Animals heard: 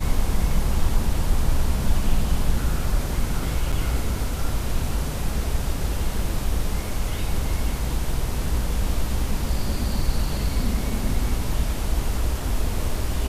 American Crow, Pine Warbler, Tufted Titmouse